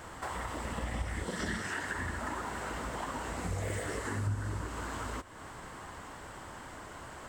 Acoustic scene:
street